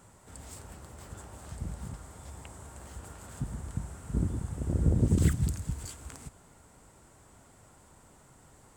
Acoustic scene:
residential area